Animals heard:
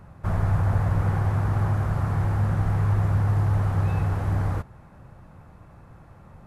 Tufted Titmouse